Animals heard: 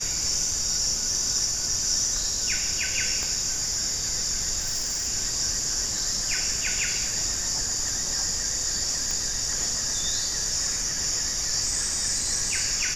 Black-fronted Nunbird, Buff-breasted Wren, Forest Elaenia